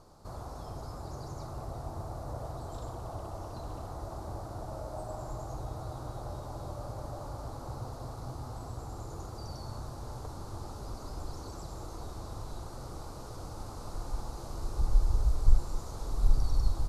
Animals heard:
Belted Kingfisher, Black-capped Chickadee, Red-winged Blackbird, Yellow Warbler